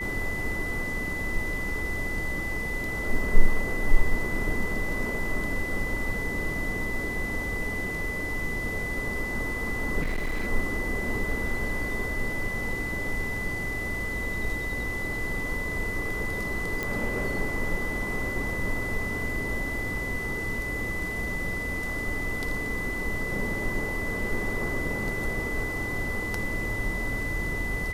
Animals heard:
Winter Wren